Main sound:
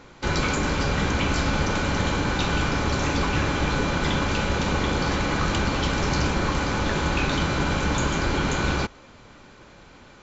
pump